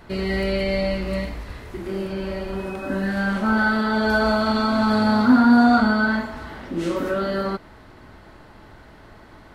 Temple chanting Mongolia
A female group chant in a temple in Ulaanbaatar, Mongolia.
Buddhist, chanting, female, group, meditation, monastery, Mongolia